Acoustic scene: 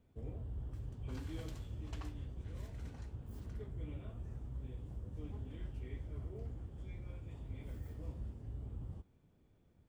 crowded indoor